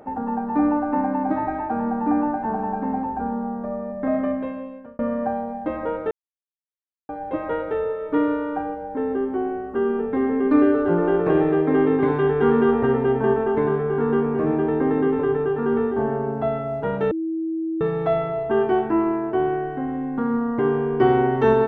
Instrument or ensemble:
solo piano